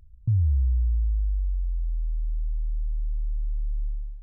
This is a simple but nice Bass-Drop. I hope, you like it and find it useful.
bass, bass-drop, bassdrop, deep, drop, frequency, low, low-frequency, sample, sine